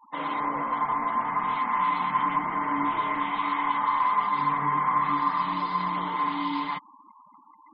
a harsh tone texture